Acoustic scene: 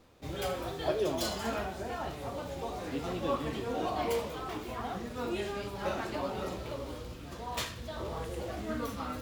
restaurant